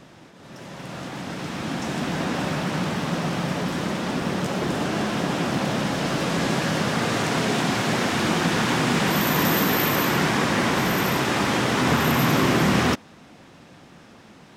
Monophonic's Capture of Rain in Paris with a lot of circulation cars/bus/etc...